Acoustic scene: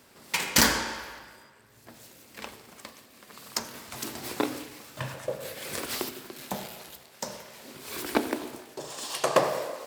elevator